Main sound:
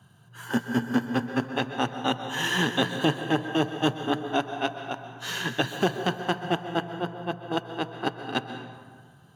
laughter